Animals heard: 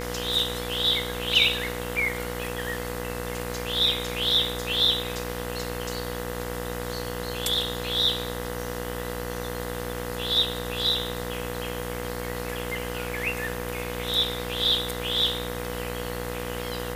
Black-collared Apalis, Cape Robin-Chat